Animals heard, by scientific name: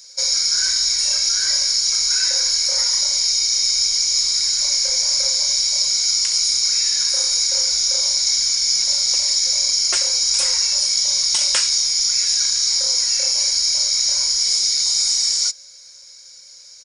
Boana lundii, Physalaemus marmoratus